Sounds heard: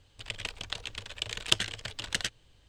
typing, domestic sounds and home sounds